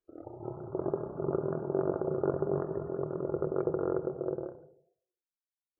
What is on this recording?
annoyed dragon
This is one big dragon that is very annoyed because you just woke her from a thousand year sleep.
annoyed, dinosaur, dragon